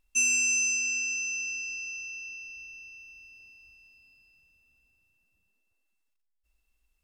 Basic triangle sample using wooden mallet.
Recorded using a Rode NT5 and a Zoom H5.
Edited in ocenaudio.
It's always nice to hear what projects you use these sounds for.